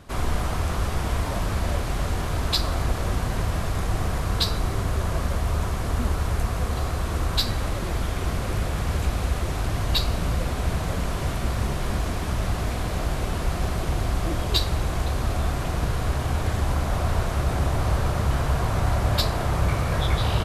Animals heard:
Red-winged Blackbird